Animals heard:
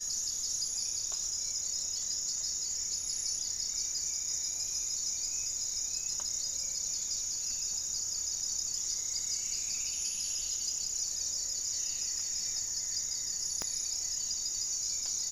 Black-faced Antthrush, Black-spotted Bare-eye, Goeldi's Antbird, Gray Antwren, Gray-fronted Dove, Spot-winged Antshrike, Striped Woodcreeper